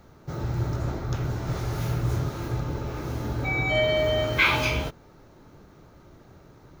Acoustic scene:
elevator